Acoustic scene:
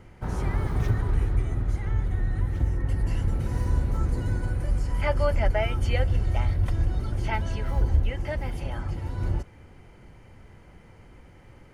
car